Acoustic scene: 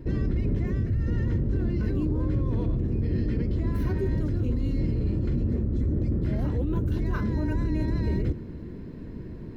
car